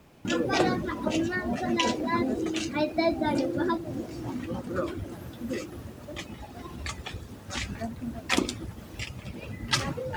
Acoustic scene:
residential area